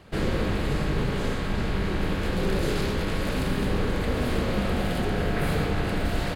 17-donetsk-trainstation-waiting-room-noise
Person sitting right to the recorder whispers the location in spanish... In donetsk, waiting in the waiting room of the train station. People walking past. You can hear the horrible buzzing of a transformer.
buzz, waiting-room, field-recording, noise, tain, ambience, station, donetsk